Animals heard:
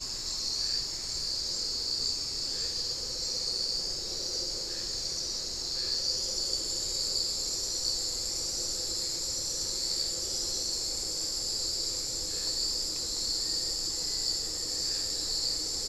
Amazonian Pygmy-Owl, Black-faced Antthrush